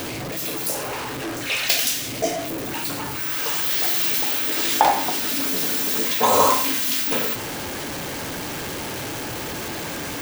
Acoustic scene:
restroom